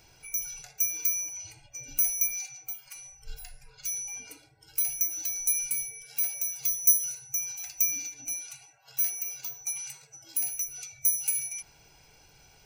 A Christmas Angel Chimes sound, to spice up any Christmas Eve